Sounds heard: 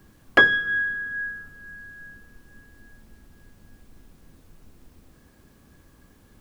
piano, keyboard (musical), musical instrument, music